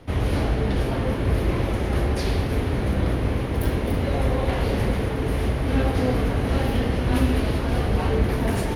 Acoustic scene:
subway station